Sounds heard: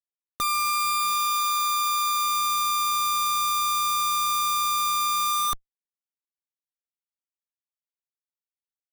wind instrument and woodwind instrument, musical instrument, music